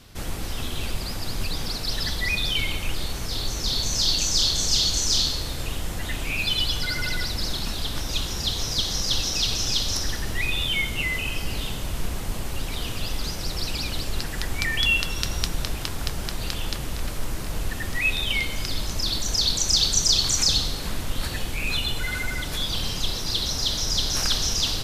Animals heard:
Chestnut-sided Warbler, Ovenbird, Red-eyed Vireo, Unknown, Wood Thrush